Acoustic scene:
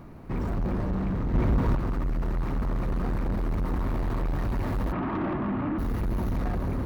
car